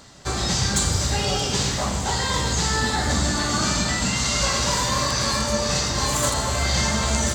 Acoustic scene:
restaurant